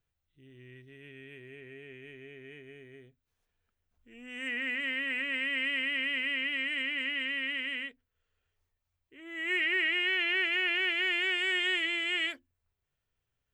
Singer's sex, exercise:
male, long tones